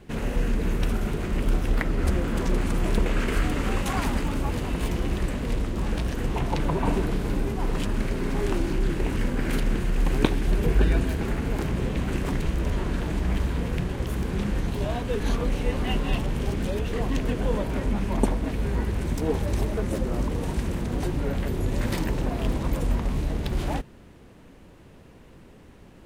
ambience, flee market, between rows
ambience, field-recording, Russia, St-Peterburg